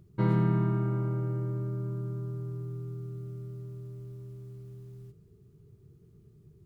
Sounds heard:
strum, guitar, plucked string instrument, musical instrument, music